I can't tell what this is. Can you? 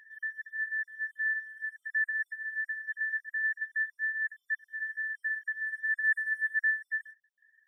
glass pad A
Applied Hourglass to glass-bowing sounds.